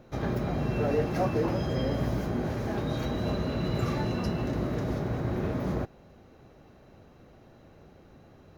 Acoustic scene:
subway